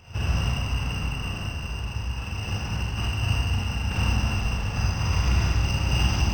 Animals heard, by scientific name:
Microcentrum rhombifolium